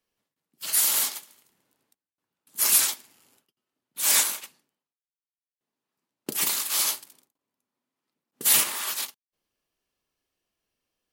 Throwing a wet tea-towel on top of a +200C electric hotplate causing it to instantly steam and hiss. The recording has been cleaned and normalized.
burn, burning, crackle, fire, hiss, smoke, spark, steam, texture